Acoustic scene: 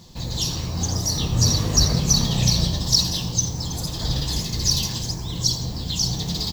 residential area